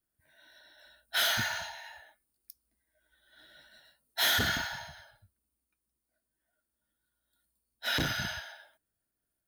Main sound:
sigh